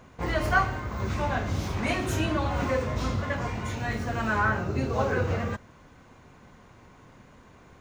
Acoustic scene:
crowded indoor